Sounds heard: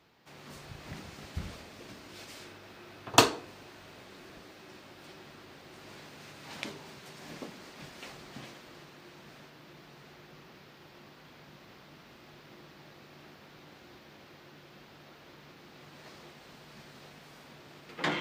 footsteps, light switch, toilet flushing